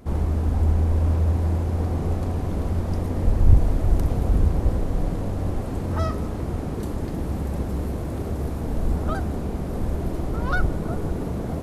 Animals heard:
Canada Goose